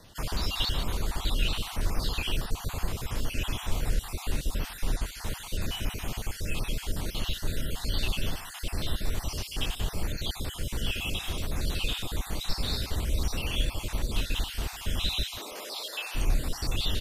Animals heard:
Red-eyed Vireo